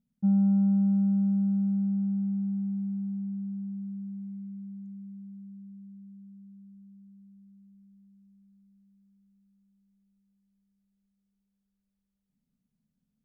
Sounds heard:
mallet percussion, percussion, musical instrument, music